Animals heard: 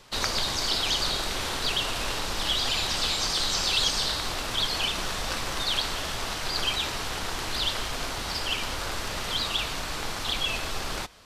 Blackburnian Warbler, Ovenbird, Red-eyed Vireo